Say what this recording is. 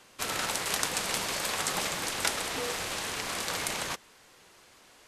Short break in a two hour thunderstorm, with a blackbird starting to sing,
then heavy rain and distant thunder, recorded at the veranda of my house in a
suburb of Cologne, Germany, June 1997, late afternoon. Stereo, Dat-recorder.
water, weather, storm, rain, lightning, ambient, nature, thunder, field-recording